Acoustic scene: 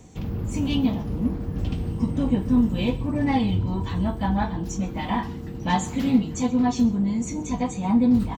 bus